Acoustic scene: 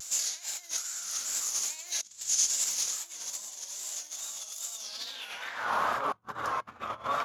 crowded indoor